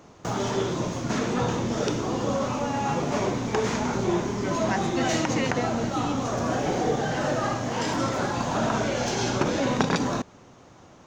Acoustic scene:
restaurant